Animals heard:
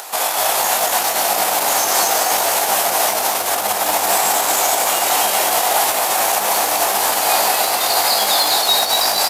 Black-capped Chickadee, Golden-crowned Kinglet, Hermit Thrush, Pine Warbler, Winter Wren